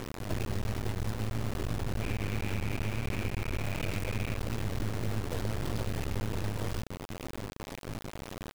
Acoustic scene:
car